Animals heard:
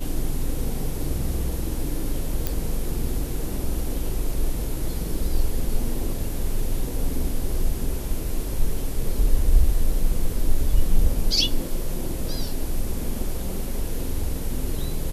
Hawaii Amakihi